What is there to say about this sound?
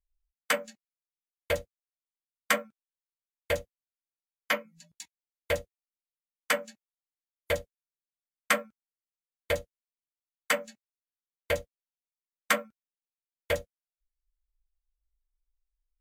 60 seconds of a Grandfather Clock. I needed a clean sample of a Grandfather clock. The result is a Hi-Fi crystal-locked version of the original recording by daveincamas. I particularly like some of the extra sounds from the mechanism. Thanks for the original sample Dave!